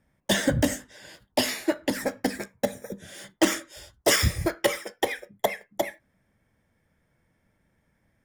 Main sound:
cough